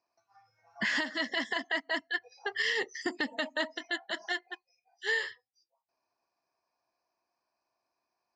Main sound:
laughter